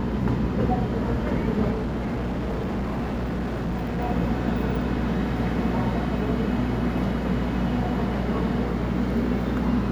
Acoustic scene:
subway station